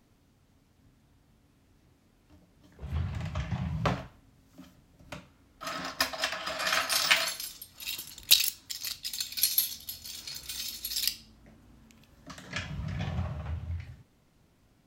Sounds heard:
keychain, wardrobe drawer open close